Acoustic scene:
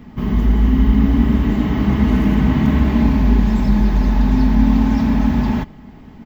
street